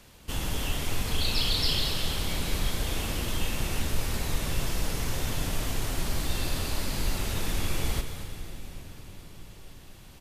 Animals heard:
Black-capped Chickadee, Mourning Warbler, Pine Warbler, Scarlet Tanager, Veery